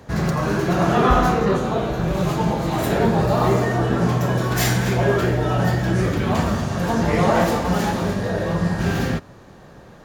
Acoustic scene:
restaurant